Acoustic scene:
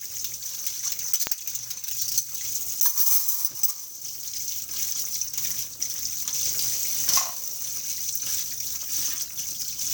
kitchen